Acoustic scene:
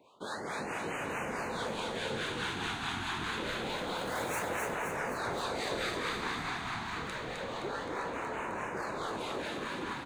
street